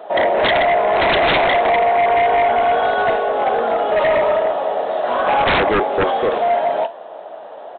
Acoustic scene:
cafe